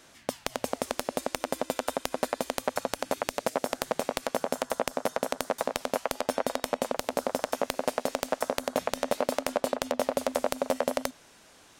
Boolean Acid Hats
Electronic hi-hats percussionloop
electronic, high-hats-loop, percussion